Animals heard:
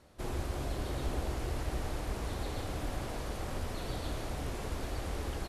American Goldfinch